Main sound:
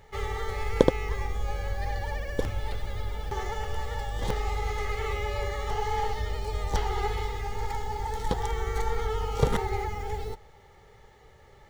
mosquito